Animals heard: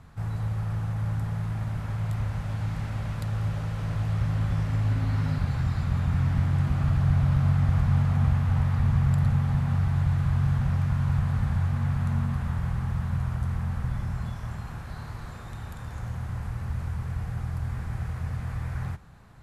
Common Yellowthroat, Song Sparrow